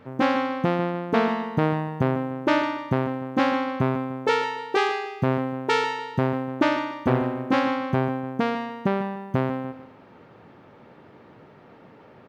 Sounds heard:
keyboard (musical), musical instrument, music